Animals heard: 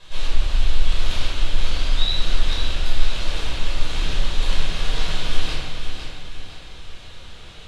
Hawaii Amakihi